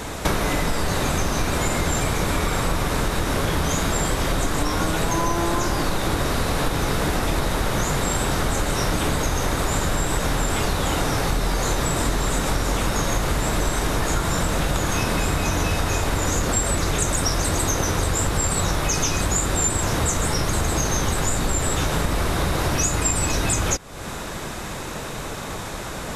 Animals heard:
Green Jay, Steely-vented Hummingbird